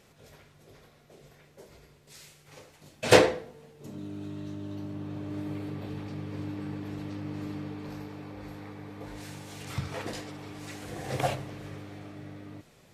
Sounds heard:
footsteps, microwave